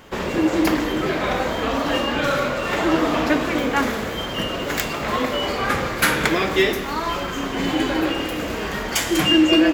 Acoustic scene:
subway station